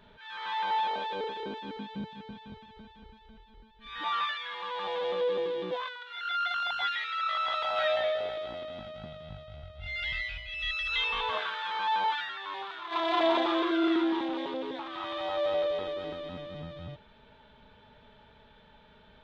MOV. solo cuc
Wah-Wah guitar solo edited by Logic 6 with phasers, delays, distortion, flangers, noise filters and some chorus.
noise, electronic